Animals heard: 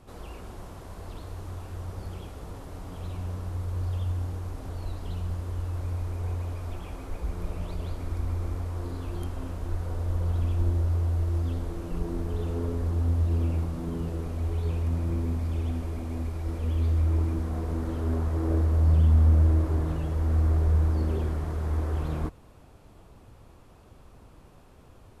Northern Cardinal, Red-eyed Vireo